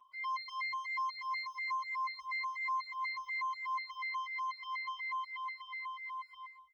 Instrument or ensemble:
oboe